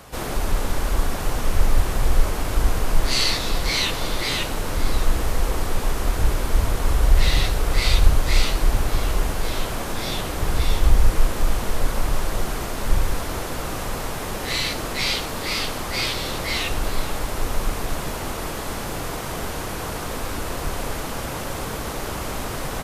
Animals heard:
Steller's Jay